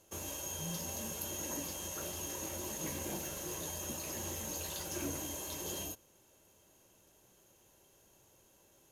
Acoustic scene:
restroom